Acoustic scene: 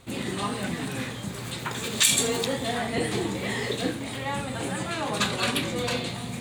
crowded indoor